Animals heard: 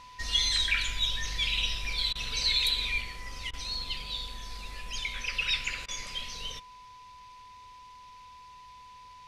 Apapane, Iiwi, Omao, Warbling White-eye